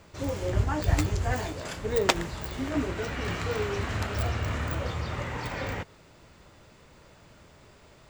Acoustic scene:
residential area